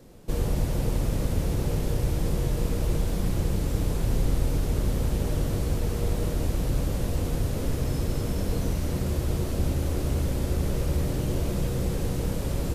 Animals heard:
Golden-crowned Kinglet